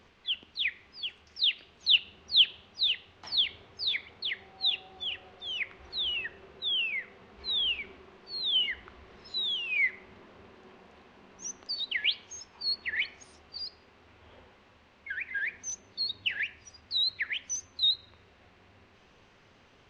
08 may 2013: about 19.00, Gorna Wilda street in Poznan (Polnad). In a flat. The young man pretends a bird.
marantz pmd661 + shure vp 88, no processing
bird, boy, fieldrecording, human, poland, poznan, voice